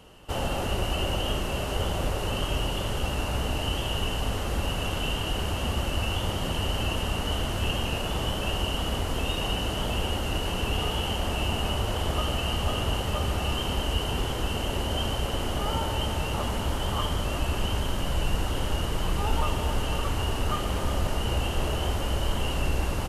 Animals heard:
Canada Goose